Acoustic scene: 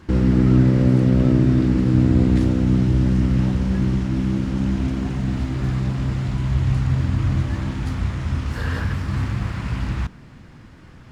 residential area